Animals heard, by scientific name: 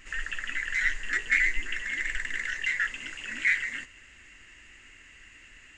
Boana bischoffi, Leptodactylus latrans, Sphaenorhynchus surdus